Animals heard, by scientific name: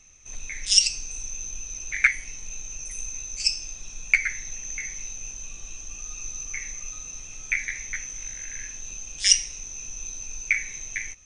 Dendropsophus minutus, Pithecopus azureus